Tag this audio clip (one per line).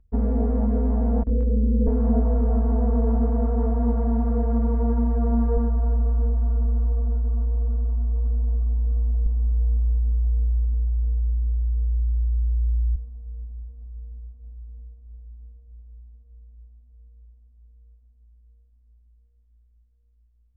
creepy
horror
ambient
spooky
thrill
drone
scary
anxious
eerie
sinister
suspense
haunted